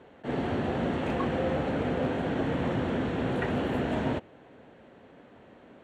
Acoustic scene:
subway